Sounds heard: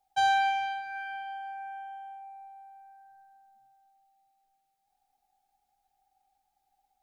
keyboard (musical), musical instrument, music